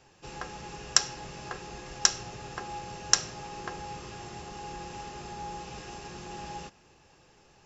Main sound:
valve